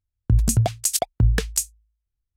weird 2 break166
Another loop at 166BPM, glitchy, minimal, weird, useless.
166bpm, loop